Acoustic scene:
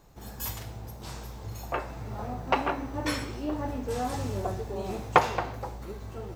restaurant